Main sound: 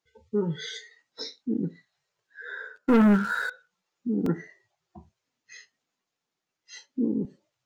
sigh